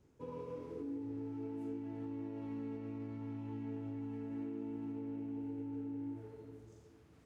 Bach at St. Paul's Chapel
13.4.2016
The Choir of Trinity Wall Street and Trinity Baroque Orchestra perform the cantatas of Johann Sebastian Bach each week as part of “Bach at One.” A devout Lutheran, Bach composed 200 cantatas using both sacred and secular texts. Many of those cantatas are heard in churches around the world every Sunday, but through Bach at One, your Wednesday lunch hour can be enriched by these timeless works. The New York Times has praised the “dramatic vigor” of Bach performances by Trinity artists, not to mention “the buoyant, elegantly shaped orchestral sound” and “the lithe, immaculate and colorful singing of the chorus.”
In the spring of 2016, Trinity’s ever-popular Bach at One series (Wednesdays at 1pm in St. Paul’s Chapel), will complete the presentation of Bach’s entire monumental output of sacred vocal music.
This week:
Franz Liszt – Fantasy and Fugue on BACH
BWV 164 – Ihr, die ihr euch von Christo nennet
BWV 178 – Wo Gott der Herr nicht bei uns hält
Broadway, choral, church, music